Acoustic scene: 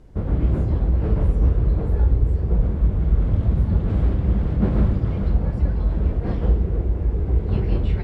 subway